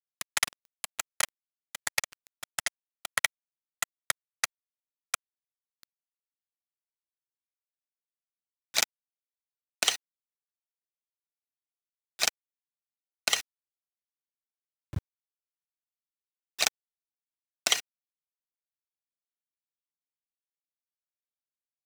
DSLR Shutter Dials
DSLR long/short exposure shutter sound and using the dial. Canon 600D
dslr, handling, rattle, rattling, setting, setup, shutter, up